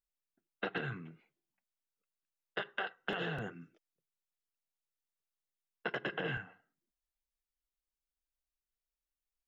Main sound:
throat clearing